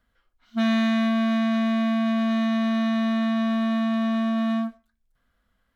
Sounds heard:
wind instrument and woodwind instrument, musical instrument, music